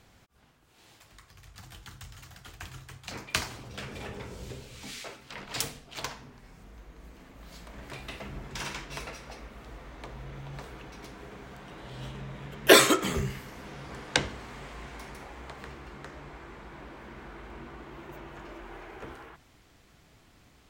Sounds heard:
keyboard typing, window open close